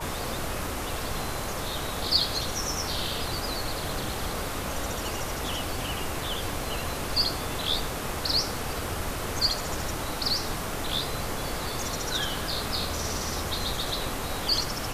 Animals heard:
Dusky Flycatcher, Fox Sparrow, Mountain Chickadee, Mountain Quail, Western Tanager, Yellow-rumped Warbler